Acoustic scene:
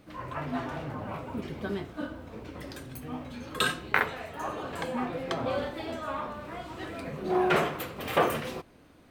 restaurant